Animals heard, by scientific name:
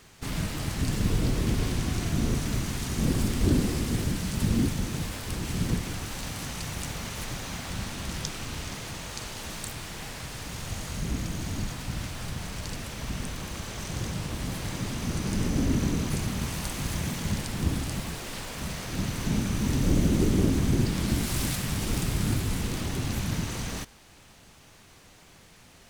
Pteronemobius heydenii